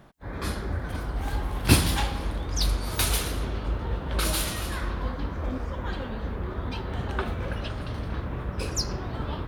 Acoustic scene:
residential area